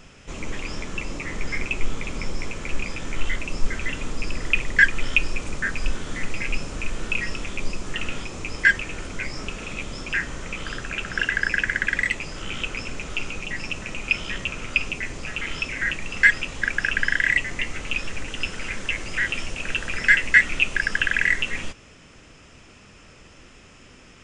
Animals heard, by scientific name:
Boana bischoffi, Boana leptolineata, Scinax perereca, Sphaenorhynchus surdus